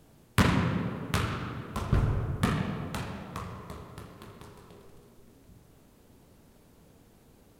Basketball Hit Wall
basket, sports, basket-ball, ball, field-recording, hits